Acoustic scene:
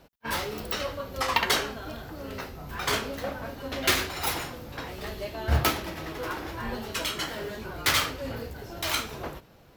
restaurant